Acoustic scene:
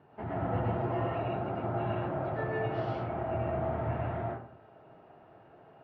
car